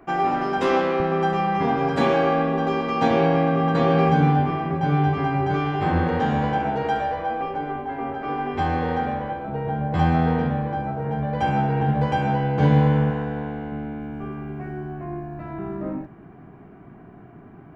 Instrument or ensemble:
solo piano